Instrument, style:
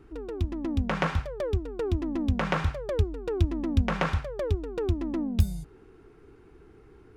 drum kit, rock